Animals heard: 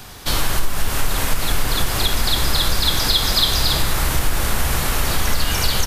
Ovenbird